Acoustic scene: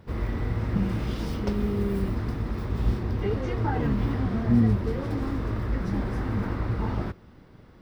bus